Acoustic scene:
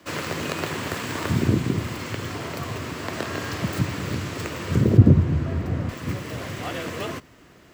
street